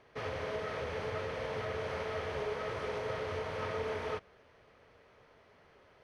Cruiseship - inside, crew area near the engine (loud engine sound, crew talking in the distance). No background music, no distinguishable voices. Recorded with artificial head microphones using a SLR camera.